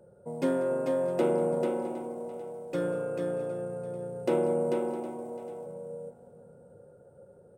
Dangerous World
This Is a trap Beat i made using Mahammed ( New Sad Guitar Melody) Sound>
Thanks For allowing me to Make This!